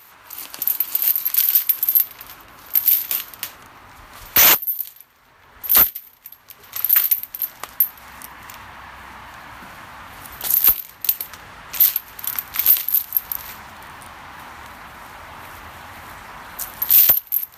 me smashing my bicycle chain against various surfaces.